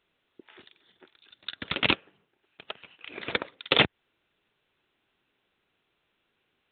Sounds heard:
telephone, alarm